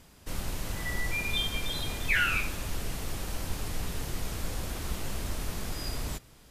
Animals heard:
Hermit Thrush, Veery